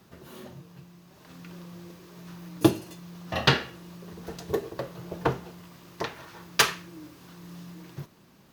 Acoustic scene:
kitchen